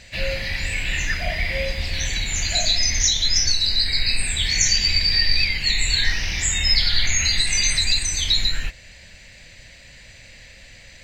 dawnchorus with cuckoo
This is part of a longer recording, I started at 4.20 am at the end of May 2009 on the outskirts of Esbjerg in Denmark. Cuckoo time, like every spring!
That's what I call a strong dawn-chorus!
AT3031 microphones, FP-24 preamp into R-09HR.
denmark, field-recording, cuckoo, birdsong, dawnchorus